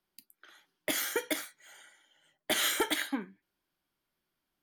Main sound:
cough